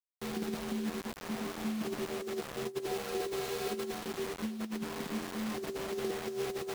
dark atmosphere
ambient, dark-atmosphere, dub-step, fx, techno